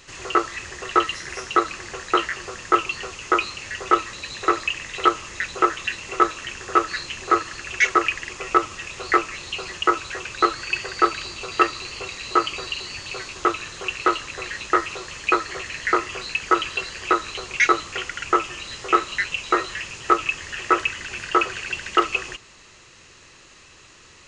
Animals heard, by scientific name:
Boana bischoffi, Boana faber, Boana leptolineata, Elachistocleis bicolor, Sphaenorhynchus surdus